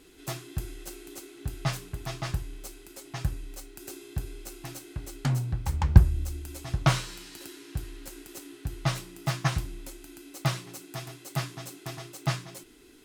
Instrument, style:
drum kit, jazz